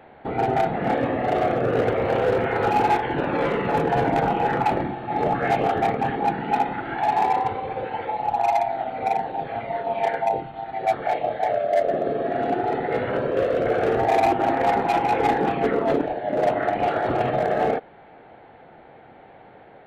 jet fighter
alien jetThese Sounds were made by chaining a large number of plugins into a feedback loop between Brams laptop and mine. The sounds you hear
are produced entirely by the plugins inside the loop with no original sound sources involved.
alien, electronic, experimental, generative, jet, processed, sci-fi, sound-effect